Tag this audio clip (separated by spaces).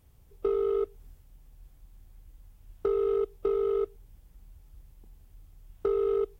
phone ringing